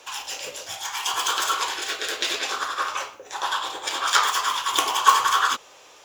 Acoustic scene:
restroom